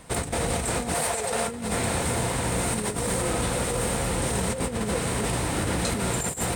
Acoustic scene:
subway